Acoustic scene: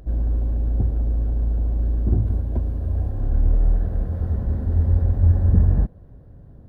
car